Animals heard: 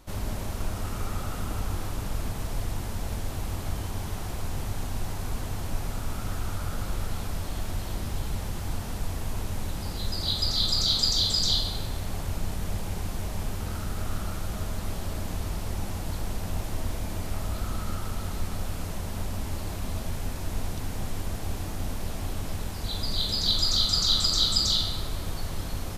Hairy Woodpecker, Ovenbird